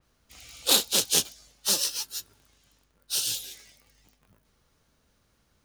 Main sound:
sniff